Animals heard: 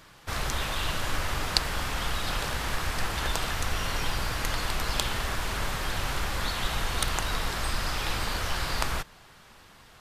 Black-throated Blue Warbler, Red-eyed Vireo